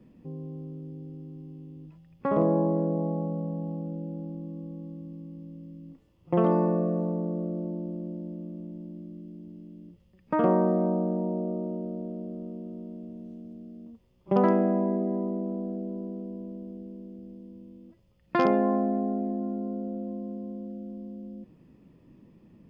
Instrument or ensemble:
electric guitar